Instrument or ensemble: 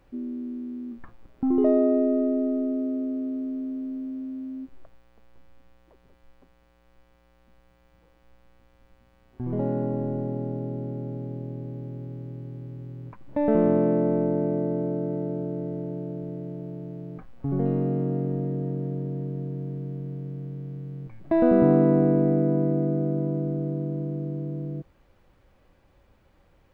electric guitar